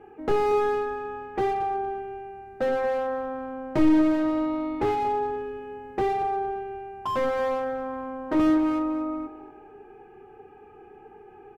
Sad piano
This was created when I was messing around in garageband on Ipad.